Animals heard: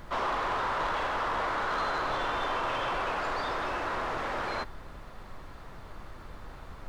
Black-capped Chickadee, Gray Catbird